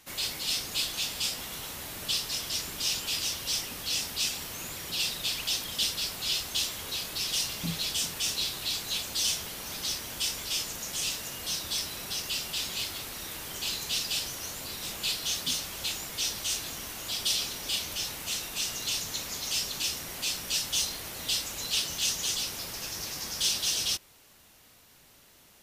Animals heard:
Mocking Cliff-Chat